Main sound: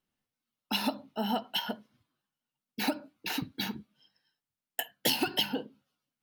cough